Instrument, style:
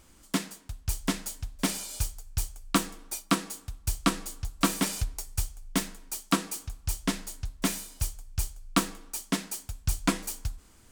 drum kit, funk